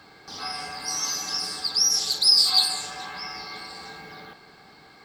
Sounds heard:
bird, wild animals, animal